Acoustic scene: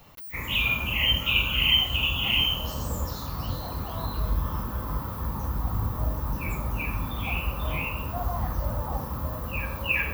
park